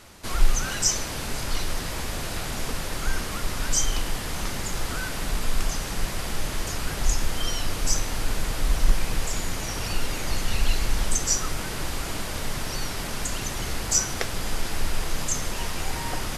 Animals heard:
Montezuma Oropendola, Rufous-capped Warbler